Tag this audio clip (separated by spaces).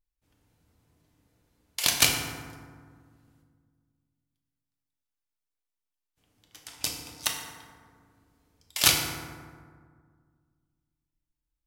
camera film x700 minolta